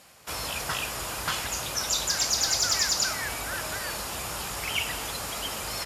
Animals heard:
Variable Sunbird, Yellow-bellied Greenbul